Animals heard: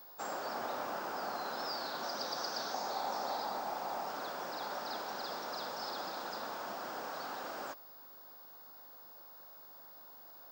Black-throated Blue Warbler, Blackburnian Warbler, Ovenbird, Red-eyed Vireo